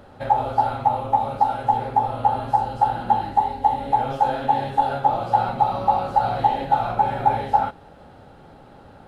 Young buddhist monks practising with metronome at buddhist monastery in Emei Shan (China)